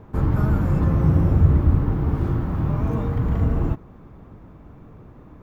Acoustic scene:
car